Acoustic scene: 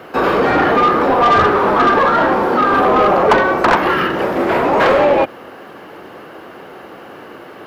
restaurant